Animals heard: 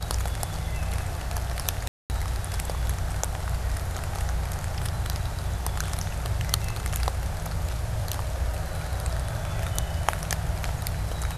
Black-capped Chickadee, Wood Thrush